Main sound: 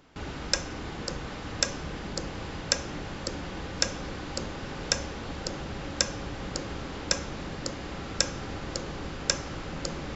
valve